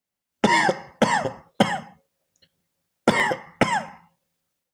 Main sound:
cough